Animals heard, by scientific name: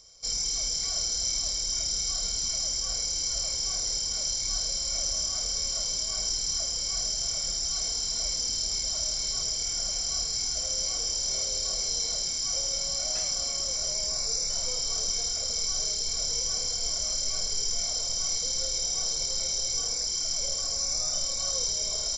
Physalaemus cuvieri